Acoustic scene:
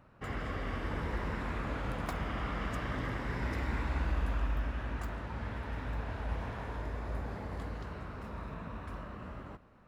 street